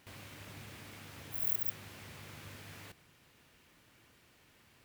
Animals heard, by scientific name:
Antaxius difformis